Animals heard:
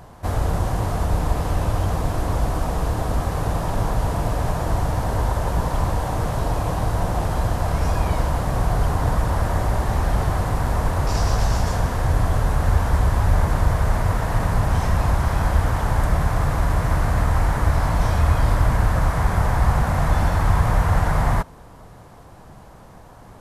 Gray Catbird